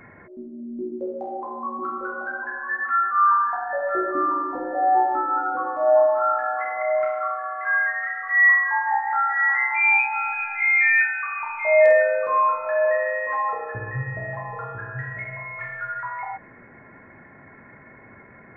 Beeping effect (Remix of 16593)
This is a remix of Sound# 16593. Added secondary flanger affect, with reverb, and echo. Created with Gold-wave